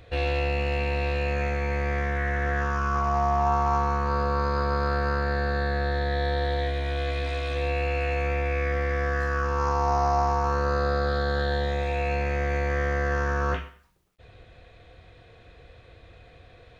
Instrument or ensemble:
didgeridoo